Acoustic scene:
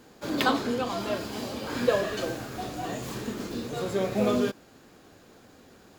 restaurant